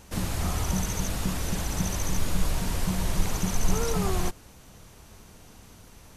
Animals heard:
Hadada Ibis